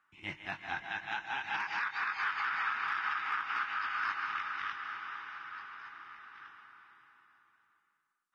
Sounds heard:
laughter, human voice